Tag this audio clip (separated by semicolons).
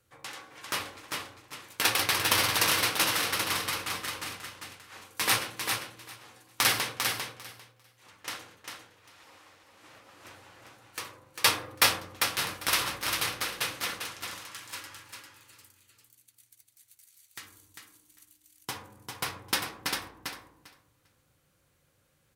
Alex; Boyesen; Digital; Ed; fence; hit; metal; Mixes; Sheffield; table; wire